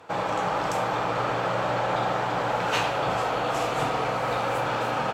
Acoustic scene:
elevator